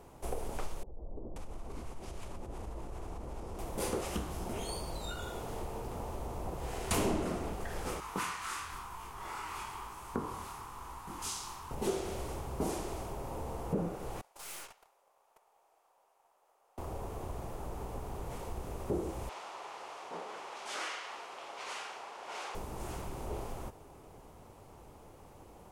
room tone campground bathroom with heavy distant highway +guy comes in, uses toilet and leaves wood stall doors open close roomy
distant, haze, tone, campground, highway, hum, room